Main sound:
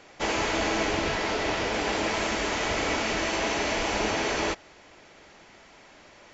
fan